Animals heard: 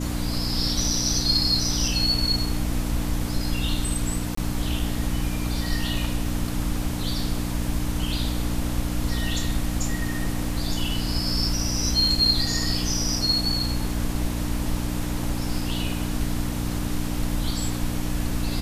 Black-throated Green Warbler, Blue Jay, Hermit Thrush, Red-eyed Vireo, Yellow-rumped Warbler